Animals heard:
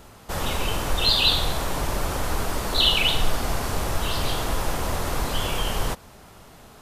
Red-eyed Vireo